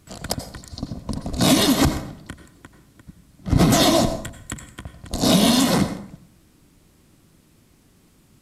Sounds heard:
zipper (clothing), domestic sounds and home sounds